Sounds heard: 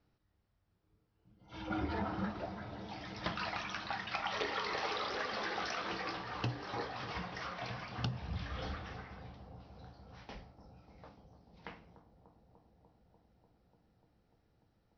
footsteps, light switch, toilet flushing